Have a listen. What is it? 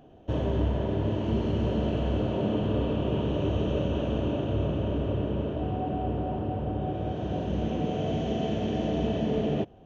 hell's choir (sfx)
abstract sound-design with lots of effects used.
abstract, effect, effects, fx, massive, multilayer, pad, strange